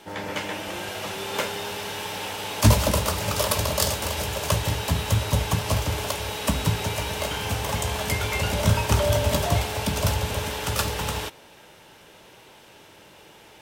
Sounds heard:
keyboard typing, phone ringing, vacuum cleaner